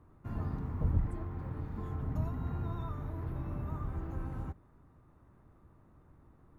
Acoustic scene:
car